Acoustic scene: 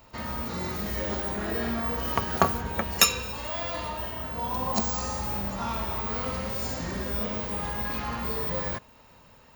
restaurant